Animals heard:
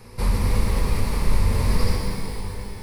Pine Warbler, Winter Wren